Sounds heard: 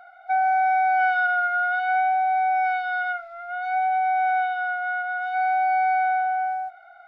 wind instrument and woodwind instrument, musical instrument, music